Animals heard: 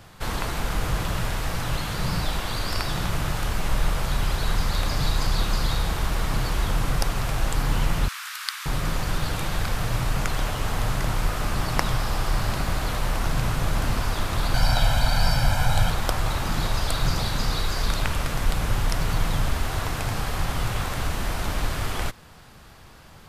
American Goldfinch, Common Yellowthroat, Ovenbird